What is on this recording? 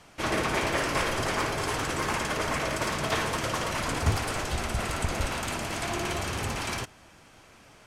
Recordings from "Prater" in vienna.
leisure-park, field-recording, vienna, prater, people